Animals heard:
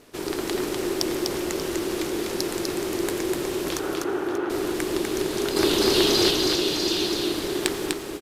Ovenbird